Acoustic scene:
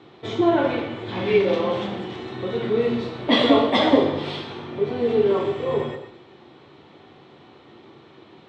cafe